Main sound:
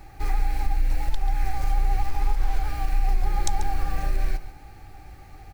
mosquito